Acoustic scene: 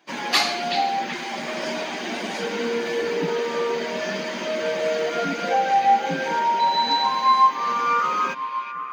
cafe